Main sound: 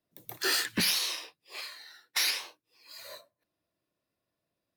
sneeze